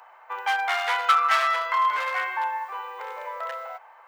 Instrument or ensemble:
solo piano